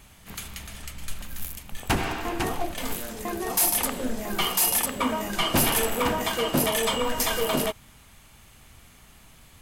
Karelian Pies Fall From The Sky
Composition worked with Garage band. field recordings of Hailuoto/ Finland composed combining fragile and violent sounds.
fieldrecordings, Finland